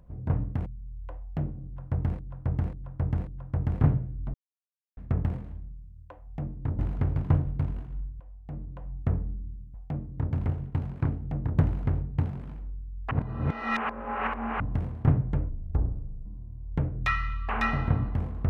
War Drums 2
This is my improv at the keyboard sped up to 210 bpm and processed through the Vita virtual synthesizer as "Soundtrack Percussion".
210-bpm, drum, drums, ethnic, improvised, percussion, percussive, rhythm, synth, synthesizer, war